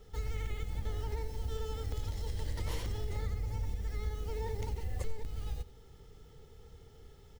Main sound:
mosquito